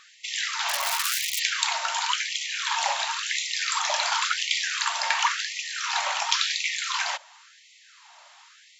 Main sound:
pump